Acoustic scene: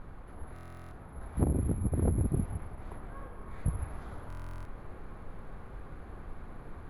residential area